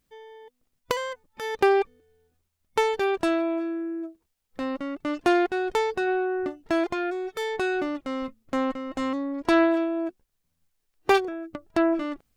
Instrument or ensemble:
acoustic guitar